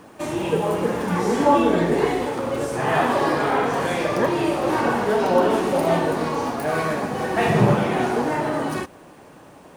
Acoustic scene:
crowded indoor